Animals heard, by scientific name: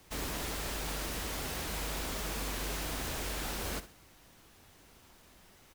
Omocestus raymondi